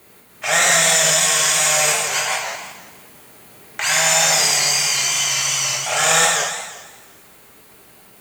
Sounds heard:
camera, mechanisms